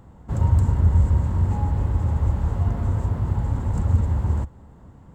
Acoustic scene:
car